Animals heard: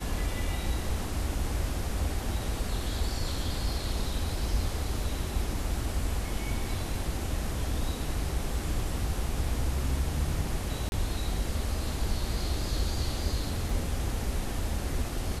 Common Yellowthroat, Ovenbird, Wood Thrush, unidentified bird